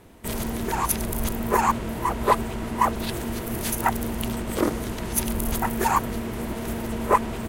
Recorded using a Zoom H2. This is my Toy Fox Terrier dog; the file is heavily edited using Audacity filters and modifications.
animal, barking, dog, mechanical, whine, yip